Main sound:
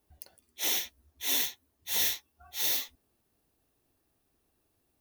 sniff